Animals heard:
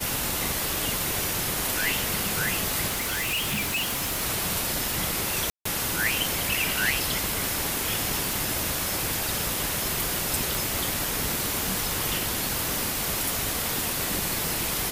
Slate-colored Boubou